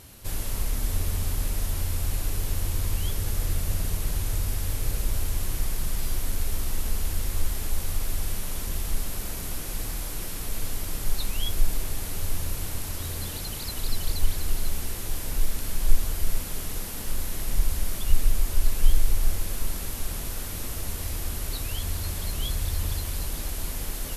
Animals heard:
Hawaii Amakihi, House Finch